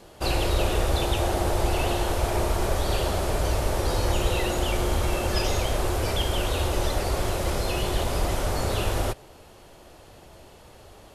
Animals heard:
unidentified bird